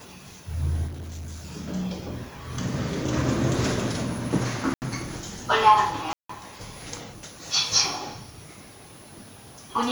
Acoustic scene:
elevator